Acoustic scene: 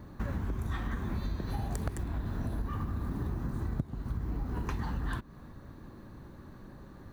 park